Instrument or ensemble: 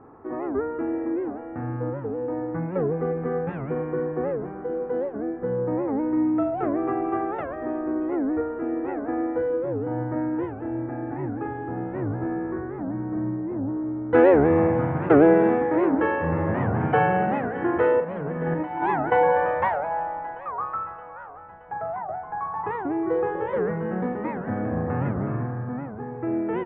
solo piano